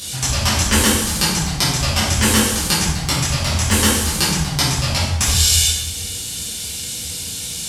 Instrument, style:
drum kit, rock